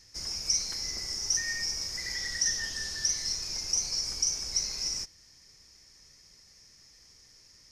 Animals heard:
Black-faced Antthrush, Dusky-capped Greenlet, Hauxwell's Thrush